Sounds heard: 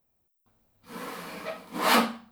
sawing, tools